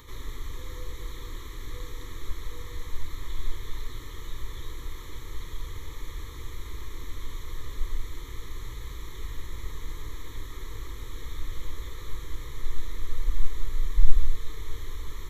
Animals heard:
Mourning Dove, Purple Finch